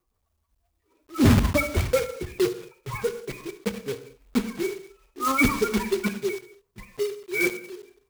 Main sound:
cough